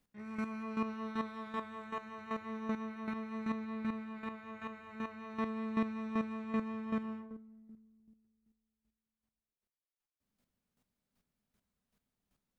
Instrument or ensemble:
cello